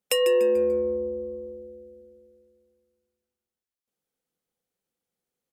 Glass Bowl 3
Large-sized Pyrex bowl struck once with a fingernail. Recorded with a 5th-gen iPod touch. Edited with Audacity.
bell, bowl, chime, ding, glass, ping, pyrex, ring, ringing, strike